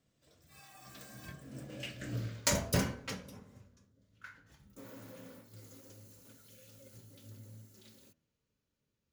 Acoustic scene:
kitchen